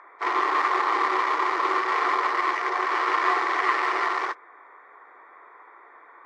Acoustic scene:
car